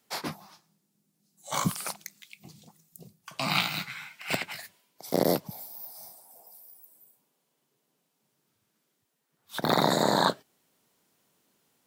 Boston Terrier, snarls, snorts, breathing
Boston terrier, breathing sounds and snorts